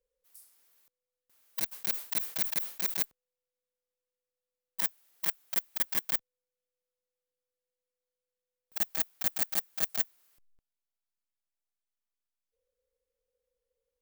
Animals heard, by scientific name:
Tessellana tessellata